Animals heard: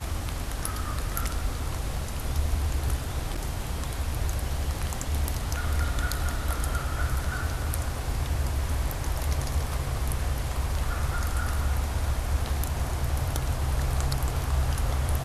American Crow